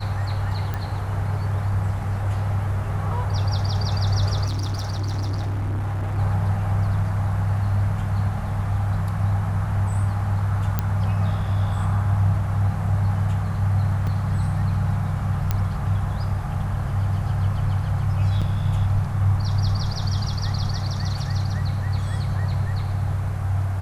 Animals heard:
American Goldfinch, American Robin, Gray Catbird, Northern Cardinal, Red-winged Blackbird, Swamp Sparrow, unidentified bird